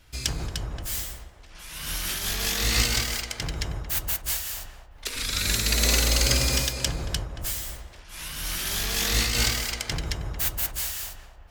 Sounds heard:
engine, mechanisms